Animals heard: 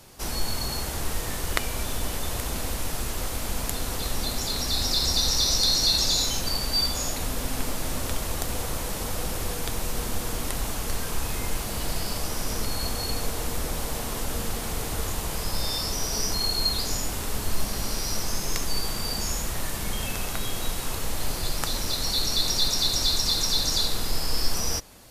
Black-throated Green Warbler, Hermit Thrush, Ovenbird